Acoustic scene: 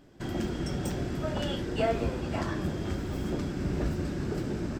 subway